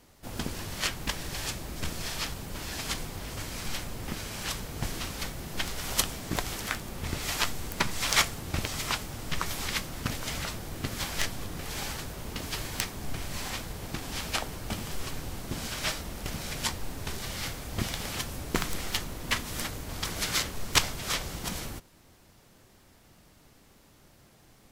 concrete 03a slippers walk
Walking on concrete: slippers. Recorded with a ZOOM H2 in a basement of a house, normalized with Audacity.
concrete, footstep, footsteps, slippers, steps, walk, walking